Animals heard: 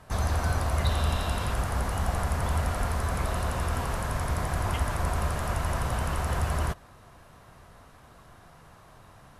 Northern Flicker, Red-winged Blackbird, Swamp Sparrow